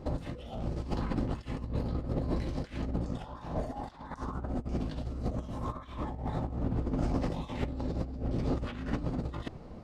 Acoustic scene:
restroom